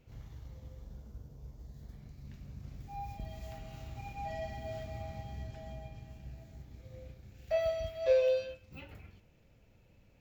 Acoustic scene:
elevator